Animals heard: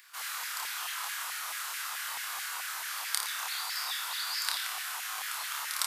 Common Yellowthroat